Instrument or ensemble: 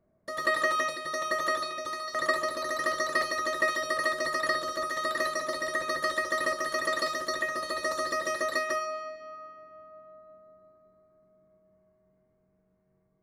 dan tranh